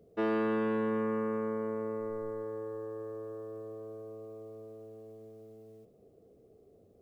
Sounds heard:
keyboard (musical), musical instrument, music